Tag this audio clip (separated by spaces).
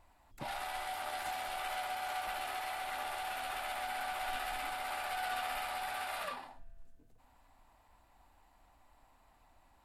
winch electric actuator